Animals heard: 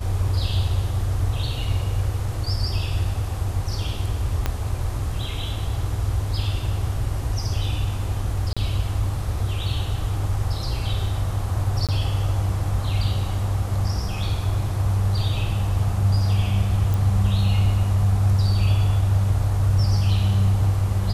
Red-eyed Vireo